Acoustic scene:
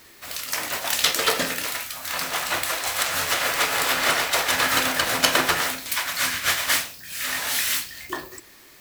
restroom